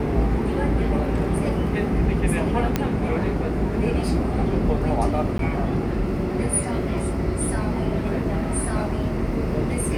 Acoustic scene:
subway